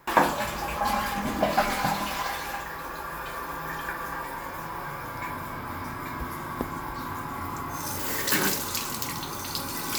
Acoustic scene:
restroom